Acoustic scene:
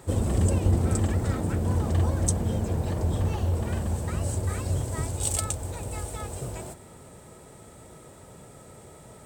car